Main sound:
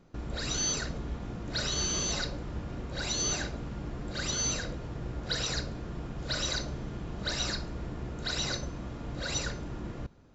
slide rail